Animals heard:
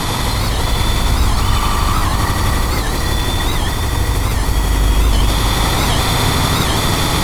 American Goldfinch, Black-capped Chickadee, Gray Catbird, Pileated Woodpecker